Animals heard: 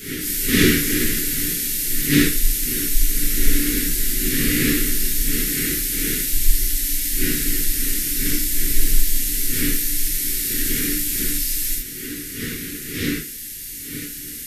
American Pipit